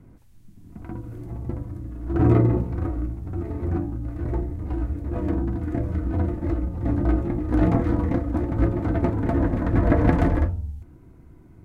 Water jug twirling
Tottering a large Arrowhead water jug on the hardwood floor of the studio. Recorded using a Roland Edirol at the recording studio in CCRMA at Stanford University.
twirl, water-jug, large-container, totter, aip09